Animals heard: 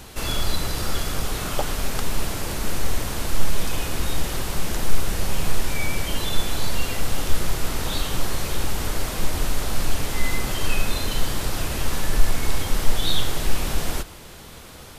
Hermit Thrush, Red-eyed Vireo